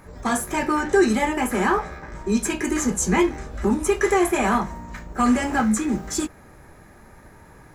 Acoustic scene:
bus